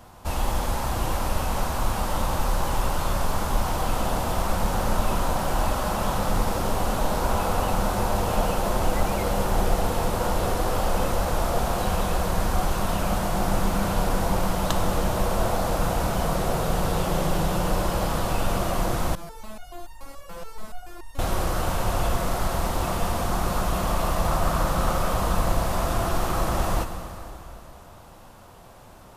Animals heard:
American Robin, Red-eyed Vireo